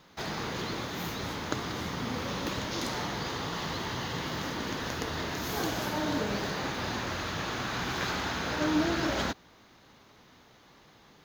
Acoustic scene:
residential area